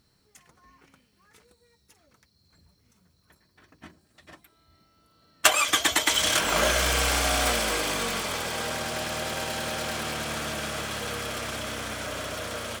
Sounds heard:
engine starting, engine